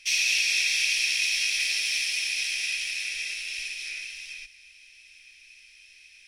Me making a "pshhhhhhhhhhhhhhhhhhhhhhh" sound to simulate a gas leak.
gas, human, leak, leaking, male, psh, vocal, voice